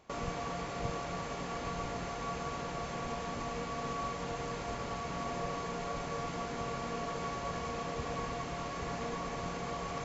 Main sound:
fan